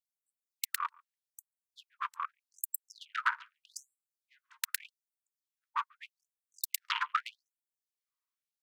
Massive Loop -49
An weird experimental loop with a minimal and melodic touch created with Massive within Reaktor from Native Instruments. Mastered with several plugins within Wavelab.
drumloop, experimental, minimal, 120bpm, loop